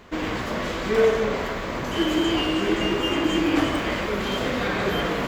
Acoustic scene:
subway station